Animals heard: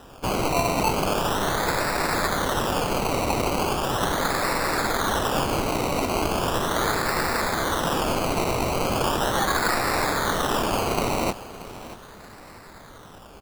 Black-throated Green Warbler, Ovenbird